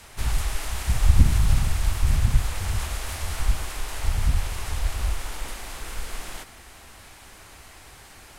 Rain in Kanchanaburi, Thailand
Rain and Storm in the streets of Kanchanaburi.
Recorded the 26/11/2013, at 3:30 pm.
nature, rain, rainstorm, storm, thunder, weather